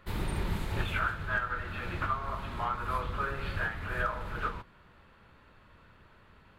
London Underground: Central line ambience
Sound of the Central Line on the London Underground 'Tube' system. Recorded with binaural microphones on the train.
departure, rail, tube, transport, platform, metro, trains, london-underground, subway, underground, headphones, binaural, announcement, field-recording, railway-station, arrival, london, railway